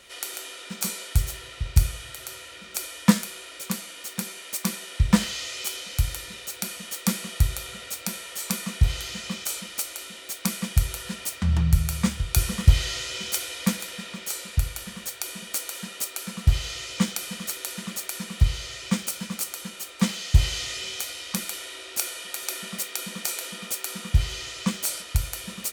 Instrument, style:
drum kit, jazz